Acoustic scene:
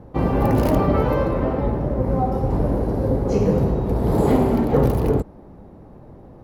subway station